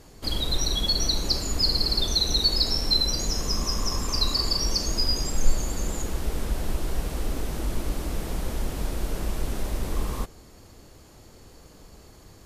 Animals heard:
Black-throated Green Warbler, Hairy Woodpecker, Hermit Thrush, Winter Wren